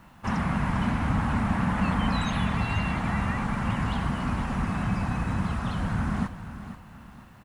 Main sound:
singing